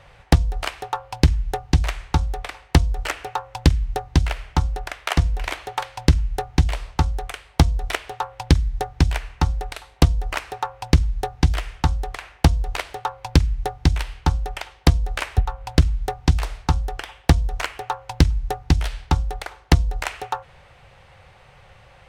Savanna stomp groove
Based on the drum samples from GHANA drums this loop is suitable for hiphop and RnB beats. 32 bars long, almost 1:30 in length. The drums used beside the above mentioned is a clap created with the Stompbud VSTI, and a kick made with the Korg M1 VSTI.
Here is the track from which I derived this loop:
groove, culture, swing, loop, drums, ethnic, acoustic, africa, hiphop, clap, music, drum